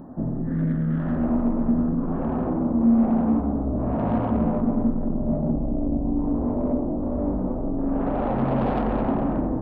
This sound effect illustrates somebody wrecking something in the distance
background, alien, ambient, effect, world, tunnel, tension, hammer